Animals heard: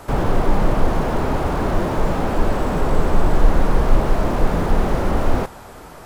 Golden-crowned Kinglet